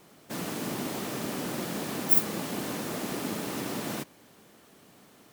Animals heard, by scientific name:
Pseudosubria bispinosa